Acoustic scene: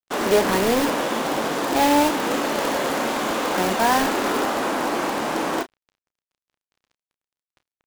residential area